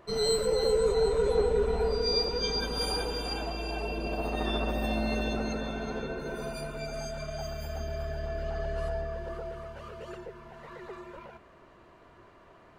This is an atmospheric background suited to science fiction/horror/suspense environments. It was recorded using Reaper, with sounds coming from Independence, Loom, AAS String Studio and AAS Player VST instruments.
Ambient, Atmosphere, Dark, Horror, Scary, Scifi, Suspense